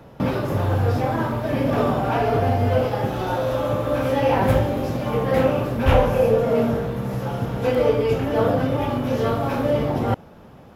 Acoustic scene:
cafe